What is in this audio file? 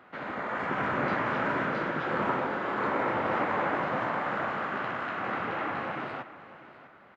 08 - frequency shifter (-1.5kHz)
7th step of sound design in Ableton. Added Ableton's frequency shifter.
freaky, weird